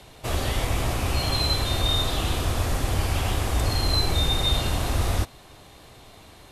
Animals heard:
Black-capped Chickadee